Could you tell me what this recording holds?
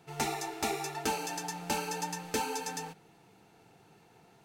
140 BGM Loop, 32 bars signifying conflict
Can be used for battle scenes, news sound tracks
Made in Ableton Live 9, all sounds synthesized using Sylenth1
electronic, loop, music, soundtrack